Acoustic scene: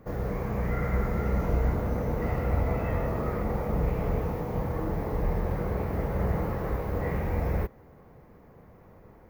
elevator